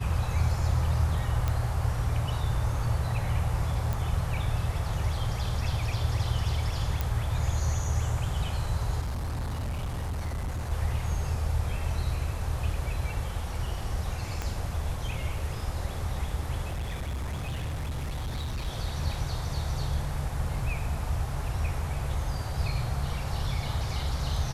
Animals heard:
Gray Catbird, Northern Cardinal, Ovenbird